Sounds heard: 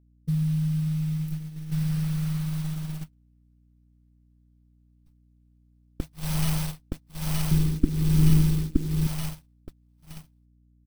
piano, keyboard (musical), musical instrument, music